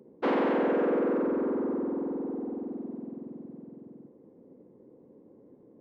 Lazer sound generated with multiple square waves form modular synth. PWM and frequency modulation on both sources, mixed with white noise.
lazer, sound-design, sci-fi, game-design, sound-effect, weapons, science-fiction, gun